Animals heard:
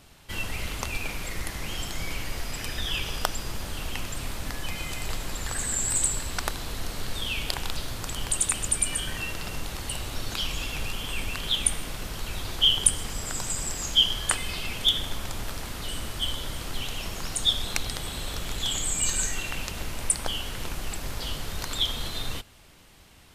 Bay-breasted Warbler, Rose-breasted Grosbeak, Unknown Mammal, Veery, Wood Thrush, Yellow-rumped Warbler